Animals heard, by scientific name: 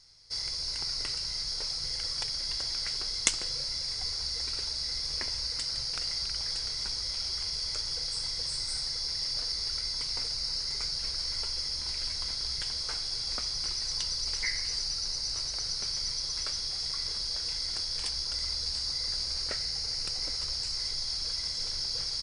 Pithecopus azureus